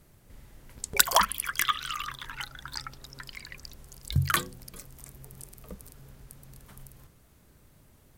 pouring water from a plastic vase to a glass. recorded with a minidisc, stereo electret mic and portable preamp.
pour, competition, environmental-sounds-research, water, glass